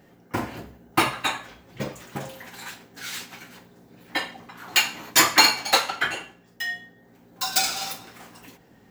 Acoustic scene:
kitchen